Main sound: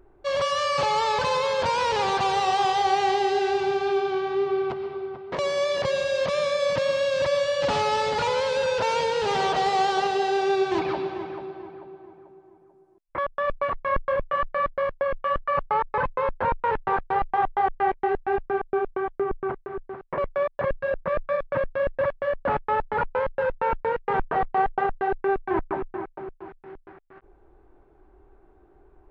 guitar